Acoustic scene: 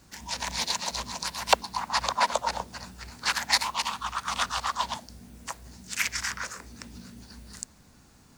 restroom